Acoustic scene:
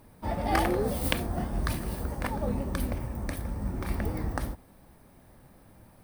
park